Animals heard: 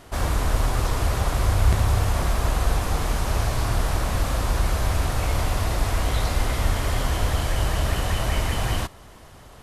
Northern Cardinal